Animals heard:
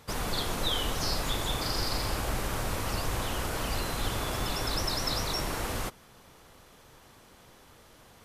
Fox Sparrow, MacGillivray's Warbler, Mountain Chickadee, Western Tanager